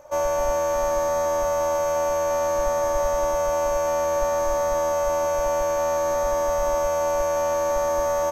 Laser sustained
A simple filtered sawtooth wave that sounds like a laser beam! Check out my updated and better version of this sound here
laser, noise, synthesized